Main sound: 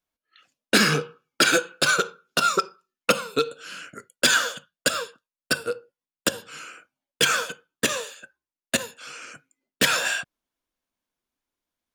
cough